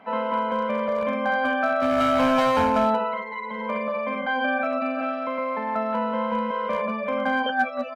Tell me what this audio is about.
Mind Ambient 15
This is the Nord Lead 2, It's my new baby synth, other than the Micron this thing Spits out mad B.O.C. and Cex like strings and tones, these are some MIDI rythms made in FL 8 Beta.
idm, rythm, glitch, ambient, melody, background, nord, soundscape, backdrop, electro